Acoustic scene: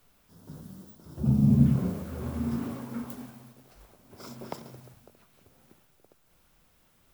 elevator